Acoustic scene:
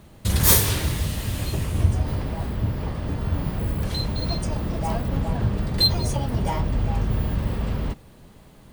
bus